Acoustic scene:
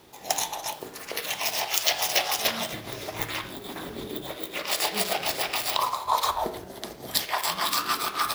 restroom